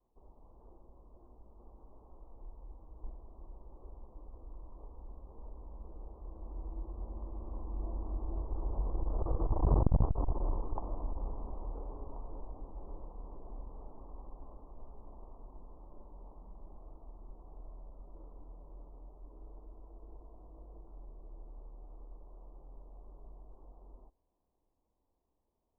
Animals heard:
Hermit Thrush, Ovenbird, Red-winged Blackbird